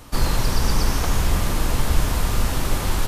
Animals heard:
Black-throated Blue Warbler